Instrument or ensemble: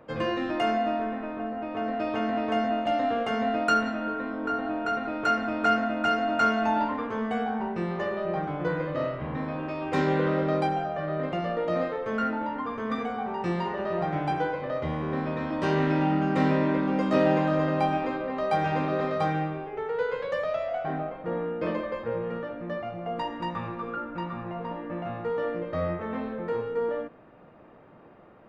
solo piano